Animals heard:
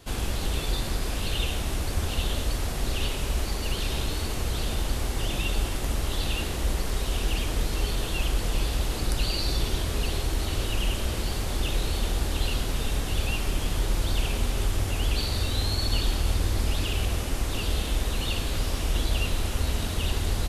Eastern Wood-Pewee, Red-eyed Vireo